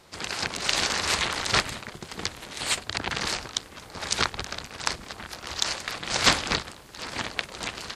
CAMPSITE WINDBREAK
5 pole polythene windbreak shifting in the wind on Shortlake campsite, Dorset.
campsite, rustling, wind, windbreak